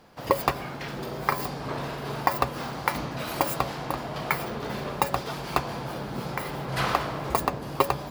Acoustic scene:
restaurant